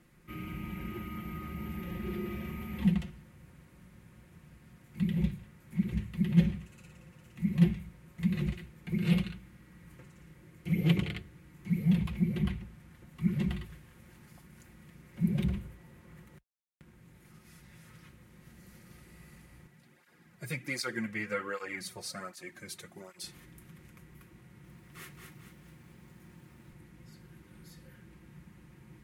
industrial 3d cutter acoustic
motor servo 3d printer 3d cutter industrial robot machine mechanical robotic factory acoustic
Recording of various movements with of 3d cutter with hand held recorder.
factory, industrial, printer, mechanical, motor, robot, cutter, machine